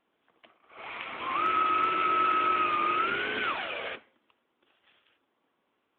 Akkuschrauber Screwdriver at work